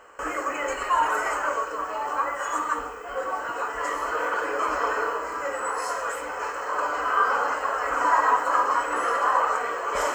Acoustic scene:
cafe